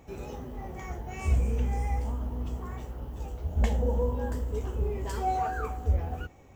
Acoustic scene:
park